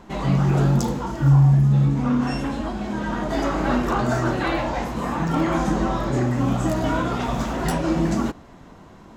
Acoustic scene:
crowded indoor